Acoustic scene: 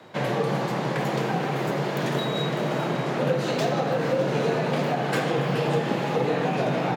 subway station